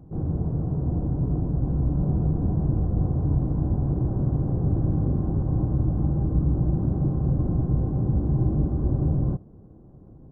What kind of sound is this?
Dark Emptiness 019
cinematic, game, atmo, soundscapes, ambient, oscuro, dark, experimental, tenebroso, effects, flims, sound